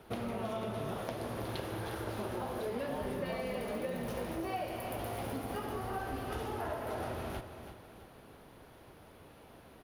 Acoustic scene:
subway station